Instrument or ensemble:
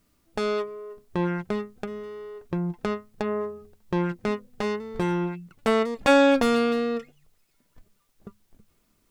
acoustic guitar